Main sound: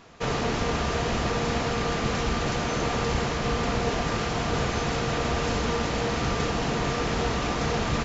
fan